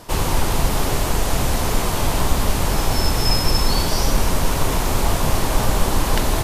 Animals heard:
Black-throated Green Warbler